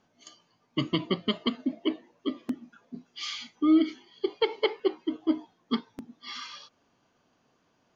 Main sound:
laughter